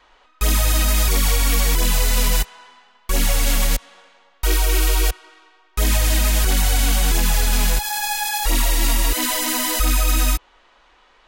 Taken from a track I produced.
FOLLOW FOR FUTURE TRACKS!
All samples taken from the song: I am with you By: DVIZION